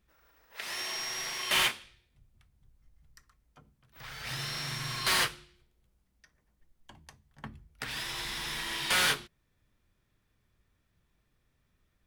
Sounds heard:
tools